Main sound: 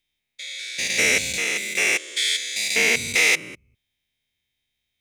cough